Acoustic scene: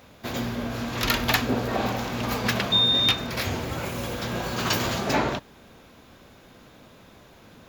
restaurant